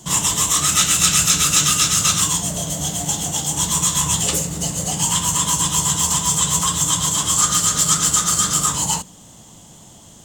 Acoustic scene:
restroom